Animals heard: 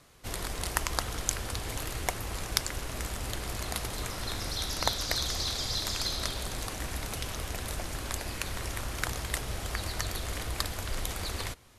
American Goldfinch, Ovenbird